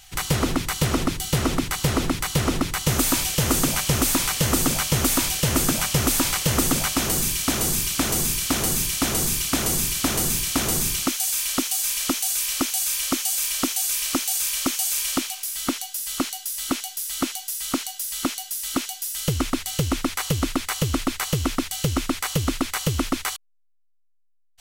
Evil Kitchen
Something I made using Caustic 3 for Android.
evil, kitchen, noise, sink, splatter, water